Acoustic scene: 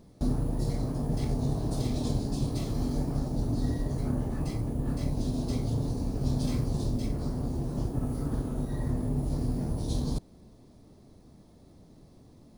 elevator